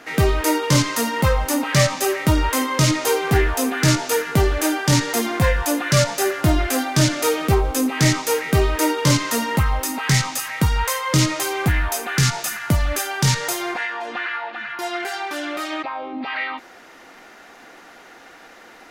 Guitar with beat 4 was made on groovepad.
It would be awesome if you could tell me if you use this sound for anything (you don't have to of course). :D